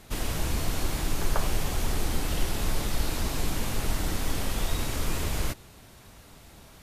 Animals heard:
Eastern Wood pewee, White-breasted Nuthatch